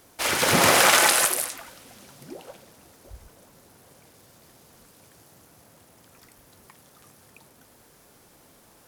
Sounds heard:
splash and splatter, liquid